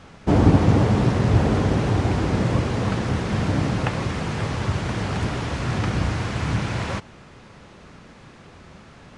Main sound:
thunder